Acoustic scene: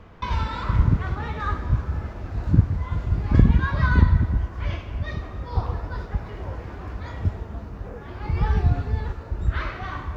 residential area